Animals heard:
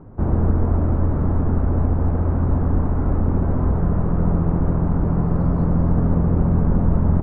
Yellow-rumped Warbler